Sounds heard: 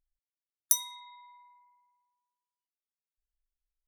chink and clink, glass